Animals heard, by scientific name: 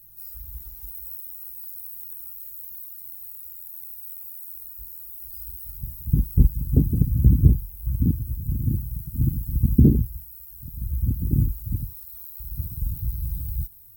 Roeseliana roeselii